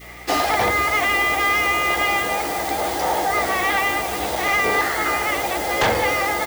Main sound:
mosquito